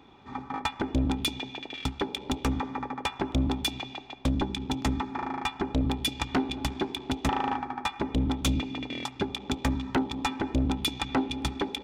Woodpecker Loop 100 bpm
Percussion loop, done in Ableton Live.
loop, percussion